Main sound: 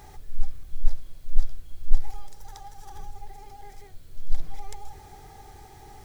mosquito